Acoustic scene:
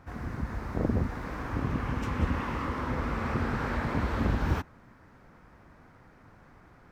street